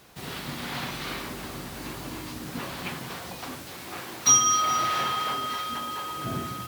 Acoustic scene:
elevator